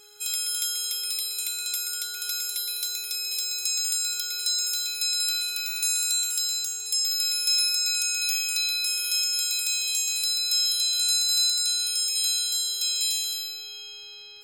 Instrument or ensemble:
triangles